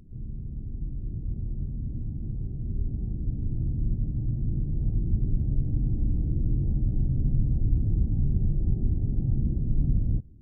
Large Spaceship Flyby 001
Sound effect resembling the passing by of a large object. Created using granular synthesis in Cubase 7.
Ambient, Spaceship